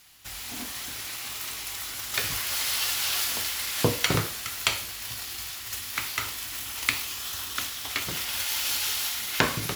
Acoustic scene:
kitchen